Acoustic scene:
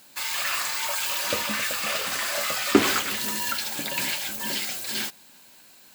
kitchen